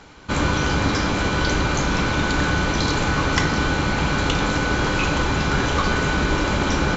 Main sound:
pump